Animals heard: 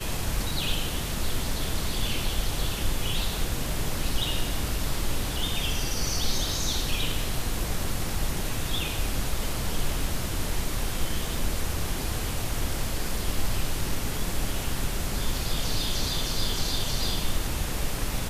Chestnut-sided Warbler, Ovenbird, Red-eyed Vireo